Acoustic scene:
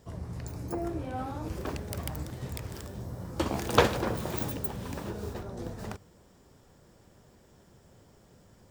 crowded indoor